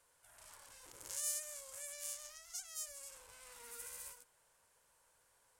Balloon - Deflate 07
Fun with balloons :)
Recorded with a Beyerdynamic MC740 and a Zoom H6.